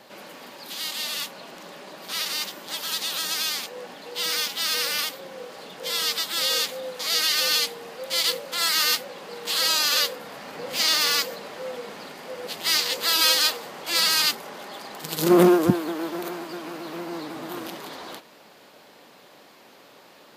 Bumblebee flowers noises
The sound of a bumblebee foraging
rose, insect, Bumblebee, wings, noises, gargen, botanical, foraging, plants, fun, flowers, forage, wing